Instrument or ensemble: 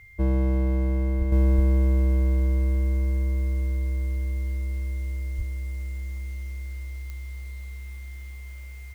fm piano